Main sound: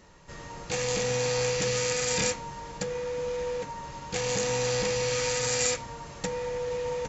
slide rail